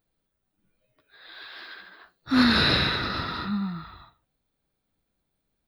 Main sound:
sigh